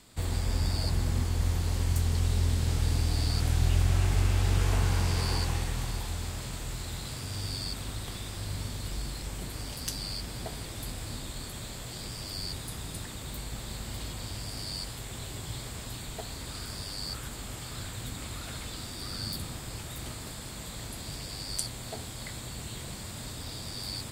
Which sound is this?
This is a stereo recording made from the window of a traditional Japanese farmhouse (called Village Ina), in Ina, Nagano, late september 2016. Some workers were plucking vegetables on this rainy day. (This is close to the Japanese Alps, an area that inspired Studio Ghibli's "My Neighbour Totoro")
Recorded with the Zoom H2n Handy recorder. You can hear:
- raindrops falling on the house, the roof, the land
- various birds (chirps and crow sounds)
- various crickets, cicadas... strong sounds
- cars passing by (around 1:10, the driver really needs to shift up lol)
- a tractor engine (around 2:20)
farmland, rural, farmhouse, nature, meadow-land, engine, animals, atmosphere, tractor, guesthouse, morning, rainy, japan, ambiance, calm, countryside, ambience, cicadas, farm, country, car-passing, birds, field-recording, rain, ambient, crickets, farmwork